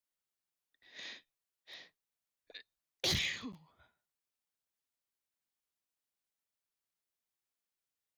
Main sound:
sneeze